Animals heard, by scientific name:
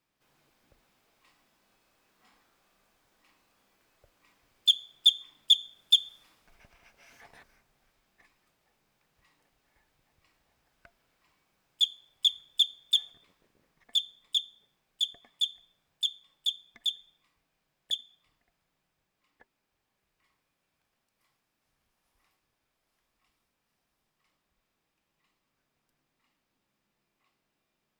Eugryllodes escalerae